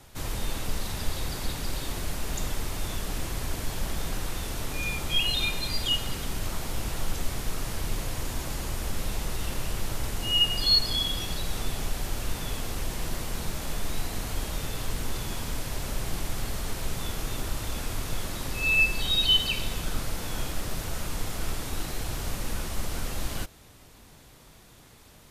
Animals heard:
American Crow, Blue Jay, Eastern Wood pewee, Hermit Thrush, Ovenbird